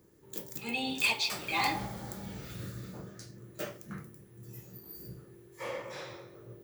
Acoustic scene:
elevator